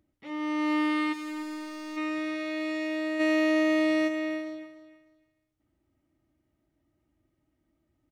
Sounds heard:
bowed string instrument, musical instrument, music